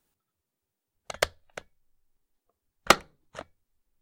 Fan switch on off
Desk fan being switched on and off
click, desk, fan, off, switch